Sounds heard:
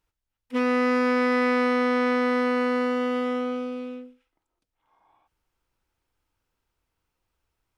wind instrument and woodwind instrument, musical instrument, music